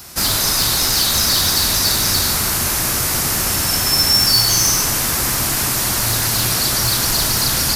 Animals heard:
Black-throated Green Warbler, Ovenbird